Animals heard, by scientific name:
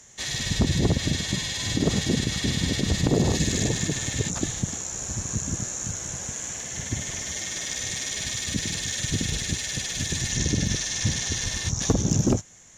Psaltoda harrisii